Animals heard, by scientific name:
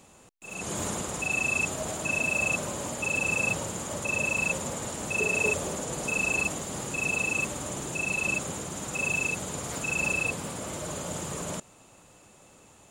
Oecanthus pellucens